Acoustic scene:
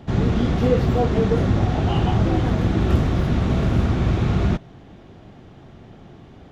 subway